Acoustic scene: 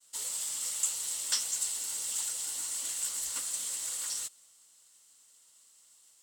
kitchen